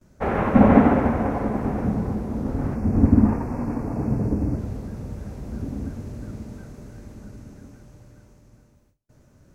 big thunder clap
Dry thunder clap with no accompanying rain. Recorded with a Roland Edirol R-09HR and edited in Adobe Audition.